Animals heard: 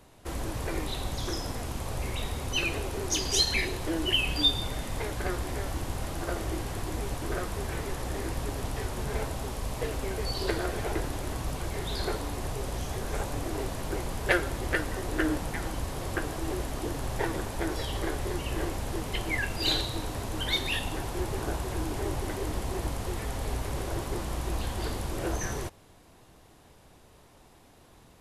Gray Catbird